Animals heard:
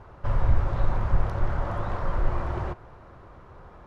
Northern Cardinal